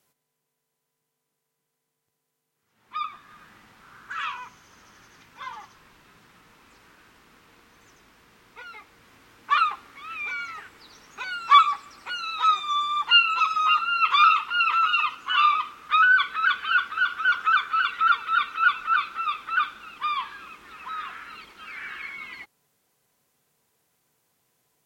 recorded with a TASCAM DR-22WL device on a beach at baltic sea